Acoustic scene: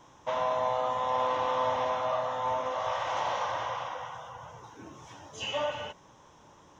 subway station